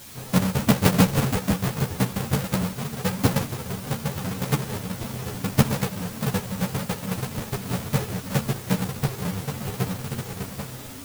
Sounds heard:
keyboard typing